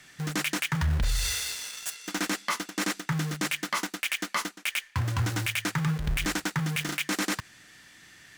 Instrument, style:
drum kit, soul